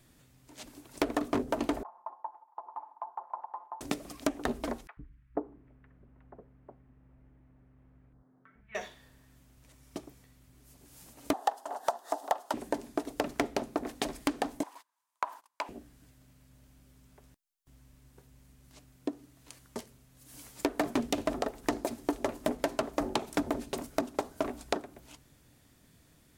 Running Footsteps on Wood Stairs
HIGH VOLUME WARNING. Foley recording of a person running up/down hardwood stairs with sneaker shoes on (specifically Vans).
step, floor, foley, foot, wood, stair, creaky, shoes, squeaking, hardwood, running, stairs, footsteps, shoe, steps, walk, run, feet